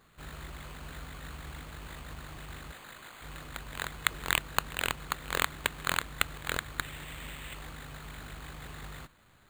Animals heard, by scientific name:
Barbitistes ocskayi